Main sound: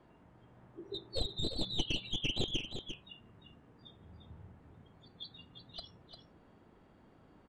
bird chirp